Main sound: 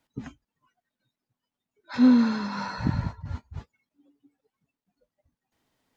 sigh